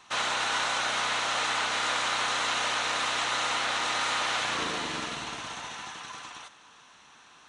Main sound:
lawn mower